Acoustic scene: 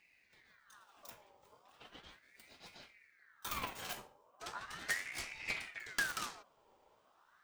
kitchen